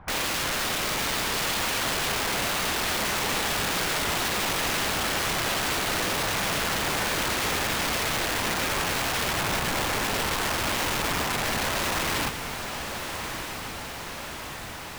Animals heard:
Blue Jay